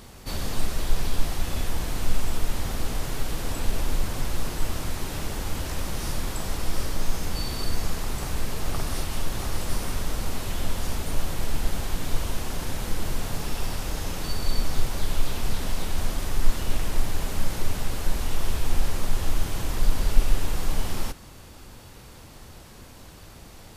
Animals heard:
Black-throated Green Warbler, Ovenbird